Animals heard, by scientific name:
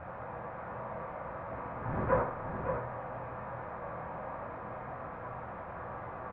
Poecilimon artedentatus